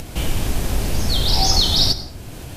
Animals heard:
Common Raven, Common Yellowthroat, Red-eyed Vireo